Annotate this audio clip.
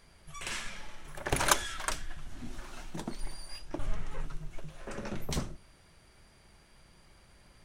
door open
field-recording, foley, sample